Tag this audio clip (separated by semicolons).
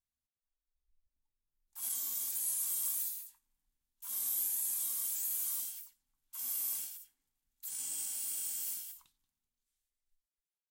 cleaning; house; housework